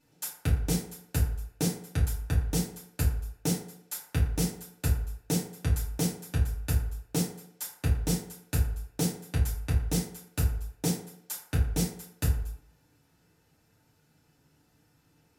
another version of romper. Drum loop created by me, Number at end indicates tempo
breakbeat, loop, drumloop, drum, beat